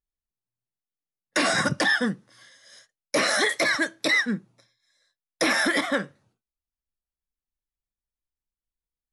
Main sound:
cough